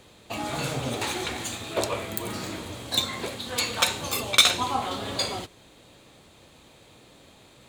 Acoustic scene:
restaurant